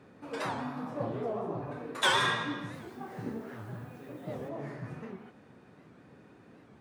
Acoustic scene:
crowded indoor